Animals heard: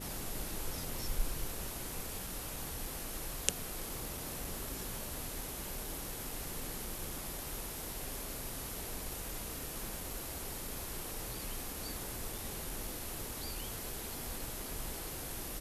Hawaii Amakihi